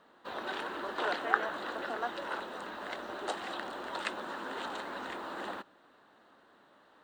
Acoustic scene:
park